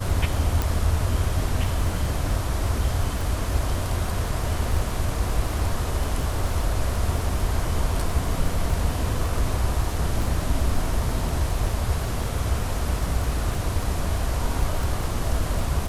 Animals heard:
Common Grackle